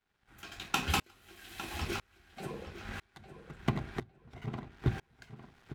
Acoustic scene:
restroom